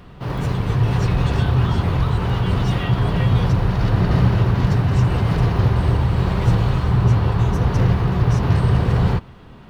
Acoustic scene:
car